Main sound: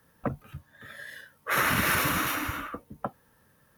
sigh